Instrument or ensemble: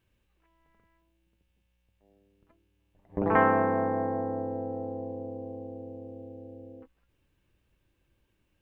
electric guitar